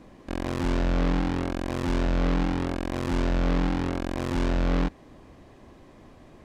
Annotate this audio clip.
Distorted sin wave scream 3 [LOUD]
processed, noisy, hard, noise, loud, distortion, flstudio, experimental, sfx, dark, gabber, distorted, vst, hardcore, sine